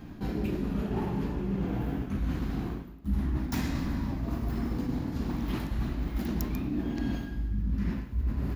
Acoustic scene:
elevator